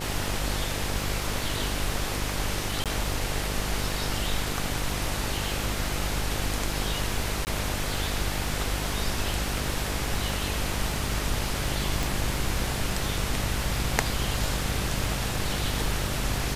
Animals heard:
Red-eyed Vireo